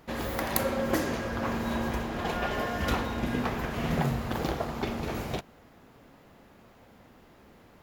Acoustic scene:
subway station